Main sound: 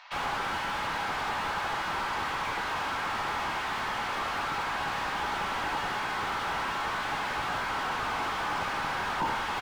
pump